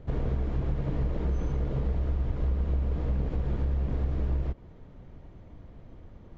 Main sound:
fan